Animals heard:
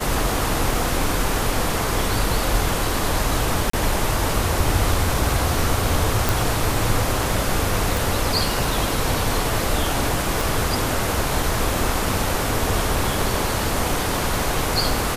Dusky Flycatcher